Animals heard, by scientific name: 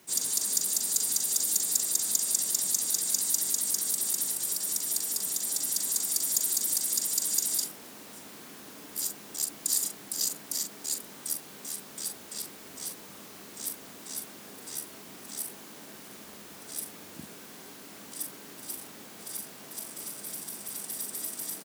Chorthippus apricarius